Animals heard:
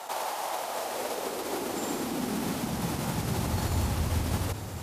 Black-throated Green Warbler, Brown Creeper